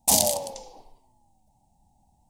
Ricochet wood
snap, ting, wood, bang, metal, crack, pow, gun, ping, ricochet, shoot